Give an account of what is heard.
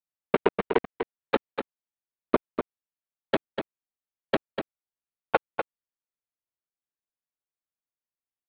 Rifle Bullet Shots in Afghanistan [RHdOtB0cTus]
Gun shots by modern armed soldiers.
Note that while the video uploader may not be a soldier, the video material was made by an US Army soldier during duty.
burst, military, target, arms, m16, bursting, firefight, bullet, projectile, pistol, fire, gun, shooting, rifle, bullets, armed, targeting